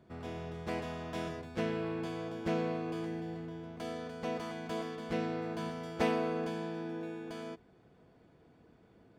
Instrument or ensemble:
acoustic guitar